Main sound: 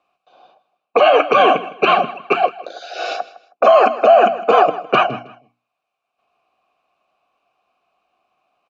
cough